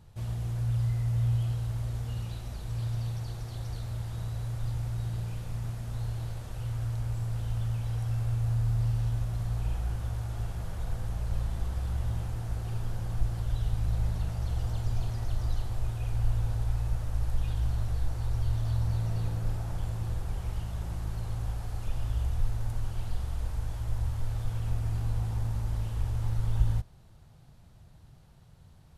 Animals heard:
Ovenbird